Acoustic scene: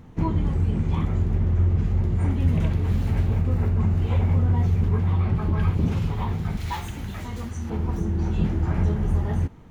bus